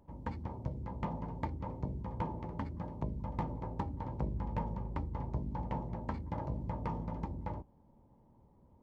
beat variations, three drums, own designs
prototypes, experimental, music, drum